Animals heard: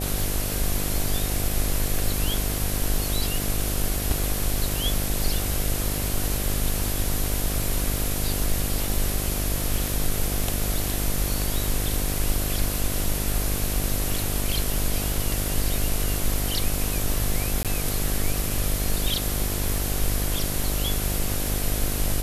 Chinese Hwamei, Hawaii Amakihi, House Finch